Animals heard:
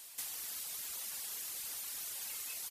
American Robin